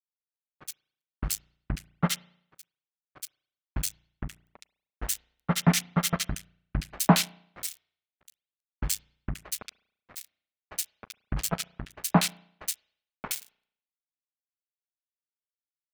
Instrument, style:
drum kit, funk